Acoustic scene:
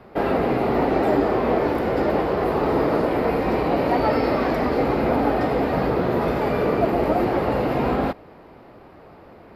crowded indoor